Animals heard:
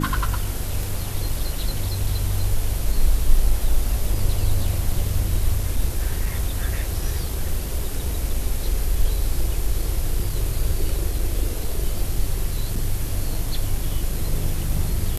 Erckel's Francolin, Eurasian Skylark, Hawaii Amakihi